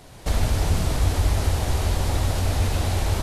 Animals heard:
unidentified bird